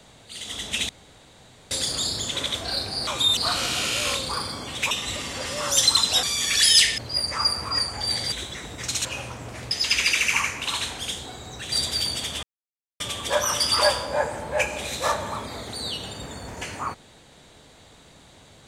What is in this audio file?
Laguna Miramar Nayarit 6pm
En la laguna de Miramar en Nayarit, Mexico, 6pm. Muchos pajaros distintos; perros del campo vecino. El mar esta a 500m.
Lagune de Miramar, Nayarit, Mexique, 18:00. De nombreux oiseaux, chiens du village dans le fond. L'océan est à 500m.
DECODED MS stereo, Sennheiser MKH30&50
Miramar, lagune, oiseaux, pajaros, birds, nayarit, laguna, Mexico